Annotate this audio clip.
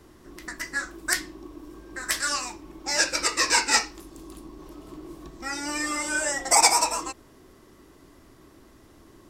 This is a recording of one of those long toys that has something sliding around inside. When you turn the bar over the slider goes down and makes a weird squeaking sound. Mono.